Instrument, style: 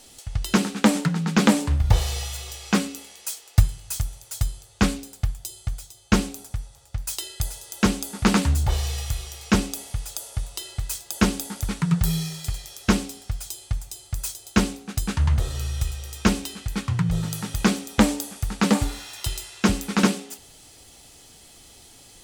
drum kit, pop